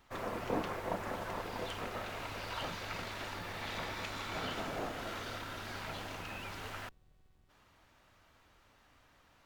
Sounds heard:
thunder, thunderstorm